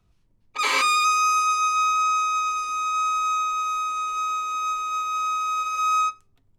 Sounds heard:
bowed string instrument, musical instrument, music